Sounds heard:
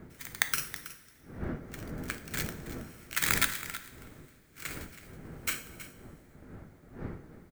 door open close, keychain